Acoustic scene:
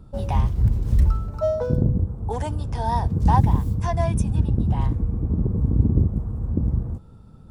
car